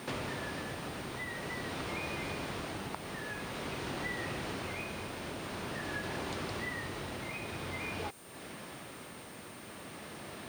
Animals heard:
Yellow-backed Oriole